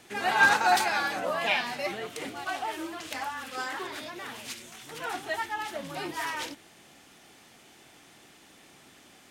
village int ext busy walla voices Uganda
walla, kids, MS, Uganda, voices, int, active, adults, Putti, village, ext, busy